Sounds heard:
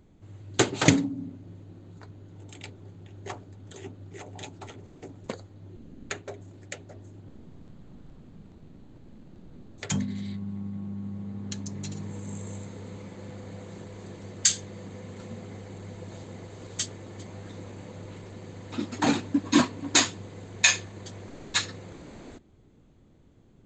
cutlery dishes, microwave